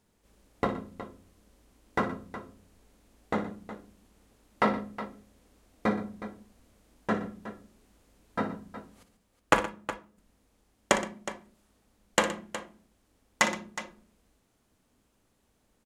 Wood rod hit floor
impact, wood, hit, foley